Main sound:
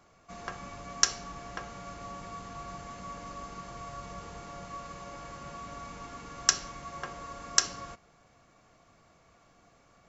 valve